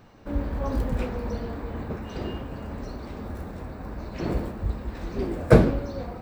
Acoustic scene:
residential area